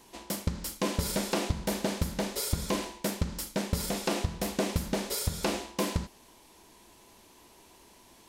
DL BA017 175
Original Drumloop at 175 bpm
acoustic, 175, beat, bpm